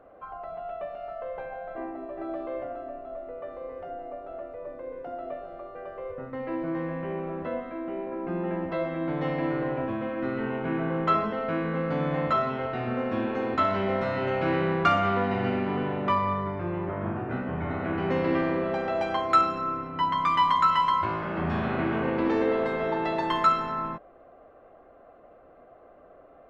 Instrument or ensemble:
solo piano